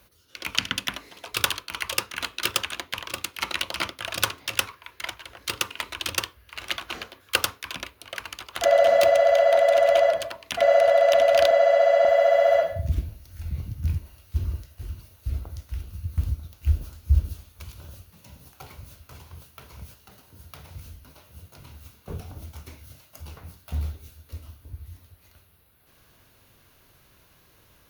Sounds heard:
bell ringing, footsteps, keyboard typing